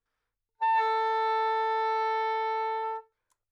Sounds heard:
wind instrument and woodwind instrument, musical instrument, music